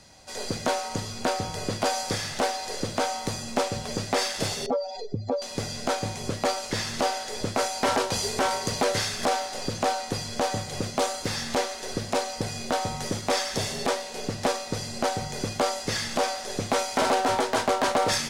This was a part of one of my bands songs that i turned into a loop. so it's all live.
I'm the drummer naturally lol